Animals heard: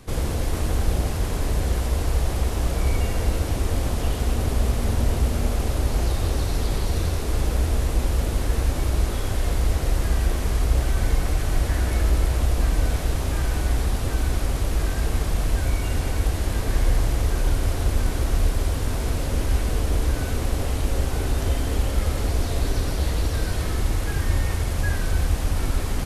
American Crow